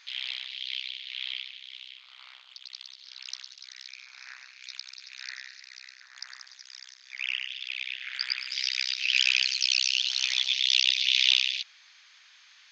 alien bug sound
alien, synth, insect, fx, bug